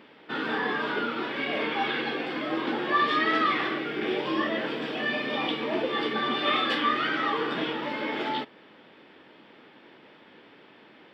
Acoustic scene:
park